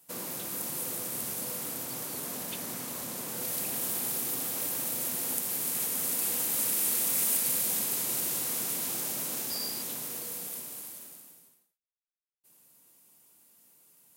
Wheat in the Wind
The sounds of a large wheat field ready for harvest in gentle winds. Audio recorder and microphone placed at base of wheat plants in a row in the middle of the field. Some birds can also be heard occasionally. Summer - Kentucky, USA
amber-waves-of-grain, ambient, birds, blow, crack, cracking, crops, farming, field, field-recording, gentle, nature, snap, snapping, wheat, wind